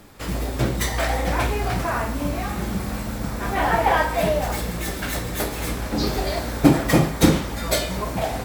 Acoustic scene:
cafe